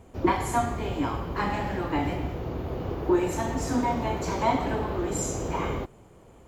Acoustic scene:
subway station